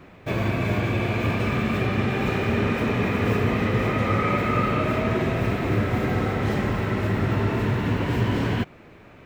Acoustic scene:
subway station